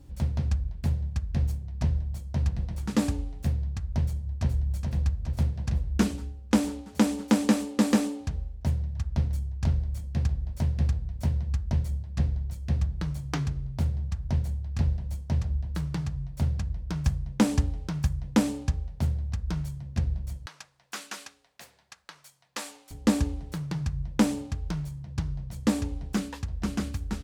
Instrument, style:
drum kit, jazz